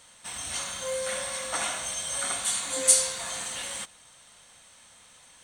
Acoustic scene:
cafe